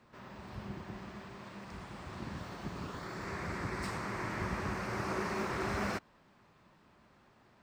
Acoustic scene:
street